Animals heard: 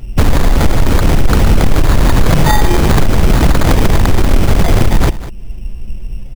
Black-capped Chickadee, Ovenbird, Wood Thrush